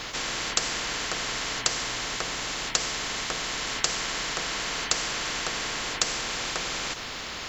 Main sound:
valve